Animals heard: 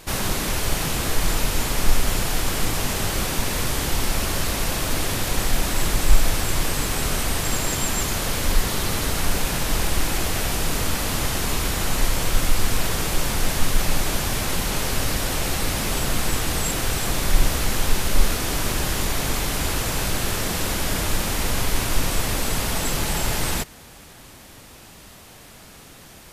Golden-crowned Kinglet, Red-breasted Nuthatch